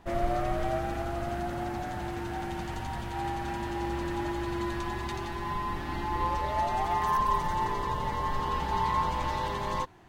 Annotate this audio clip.
Civil Defense test 6-2-2008
June 2nd 2008 civil defense siren warning system test.
Sirens heard: in the order they fire up:
(1)Maunalua Bay- Thunderbolt 1000T, super-high pitched. It was a close 1/4 mile away from my position. You can hear the siren's supercharger.
(2)Niu Valley Shopping Center- STL-10: 1 mile away, busy blowing out the eardrums of customers at the KFC it's located by.
(3)Kuliouou valley- Modulator 3012: 3/4 mile away
(4)Hanauma Bay - Thunderbolt 1000T, normal. 2 miles away, on top of a hill.
(5)Hahaione valley - EOWS 612, faintly heard in the distance after all the other sirens quit. Sounded for more than 4 minutes. 1-1/4 miles away.
Background noises: annoying construction, nice beach waves, light traffic noise, minimal wind.
Recorded with a Roland Edirol R-09: AGC off, low gain, low pass filter on, input level: 30 (max).
hurricane, defense, test, tornado, hawaii, air, disaster, siren, honolulu, raid, civil, tsunami